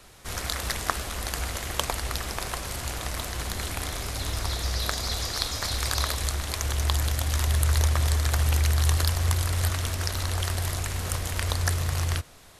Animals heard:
Ovenbird